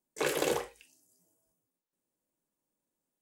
dripping water in to a bucket. Recorded with a stereo microphone.